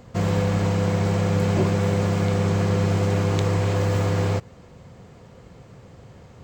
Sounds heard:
microwave